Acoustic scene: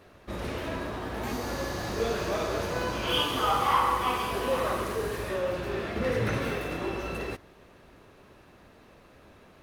subway station